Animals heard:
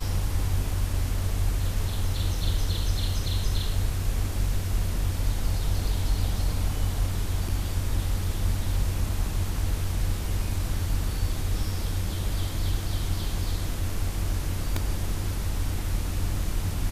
Black-throated Green Warbler, Ovenbird